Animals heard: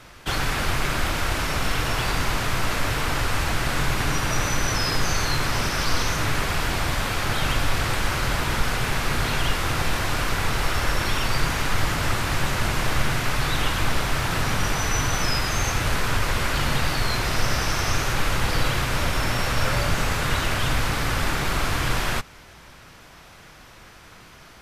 Black-throated Blue Warbler, Black-throated Green Warbler, Red-eyed Vireo